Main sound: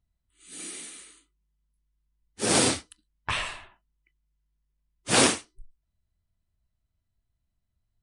speech